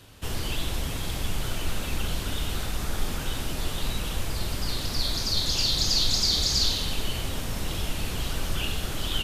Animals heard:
American Crow, Ovenbird, Red-eyed Vireo, Scarlet Tanager